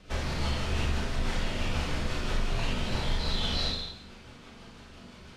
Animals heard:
Ovenbird, Red-eyed Vireo